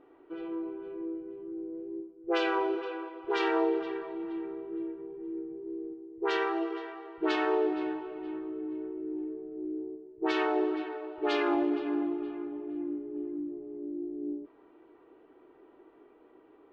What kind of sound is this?
Em Synth chord progression
120 BPM midi synth chords in E-Minor, 8 measures and loop-able.
midi, Chords, chordprogression, Eminor, Synth, Progression, 120bpm